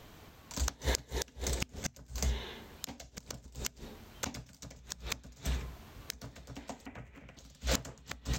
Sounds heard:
keyboard typing